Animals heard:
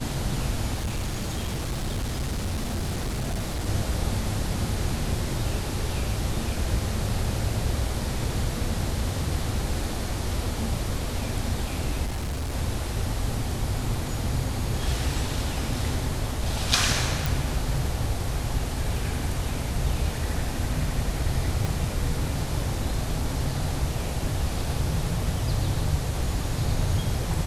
American Goldfinch, Song Sparrow, Tufted Titmouse, unidentified bird